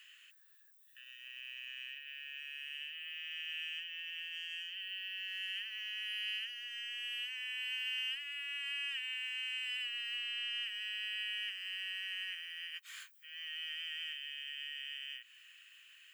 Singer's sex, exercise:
male, scales